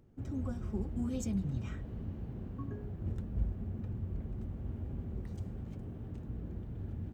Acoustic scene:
car